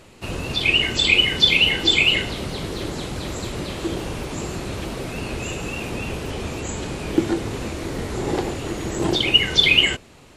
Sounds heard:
chirp and tweet, bird vocalization and bird call and bird song, bird, wild animals, animal